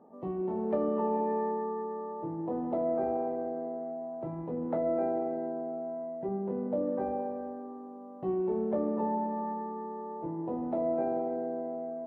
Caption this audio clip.
Piano loops 034 octave short loop 120 bpm
120, 120bpm, bpm, free, loop, Piano, reverb, samples, simple, simplesamples